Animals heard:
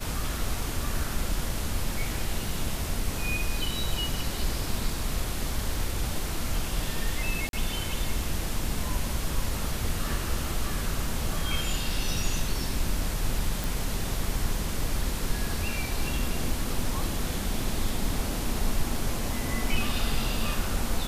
American Crow, Brown Creeper, Common Yellowthroat, Hermit Thrush, Red-winged Blackbird